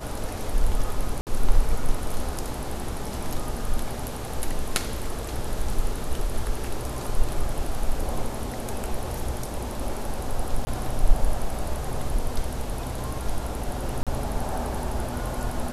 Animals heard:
Canada Goose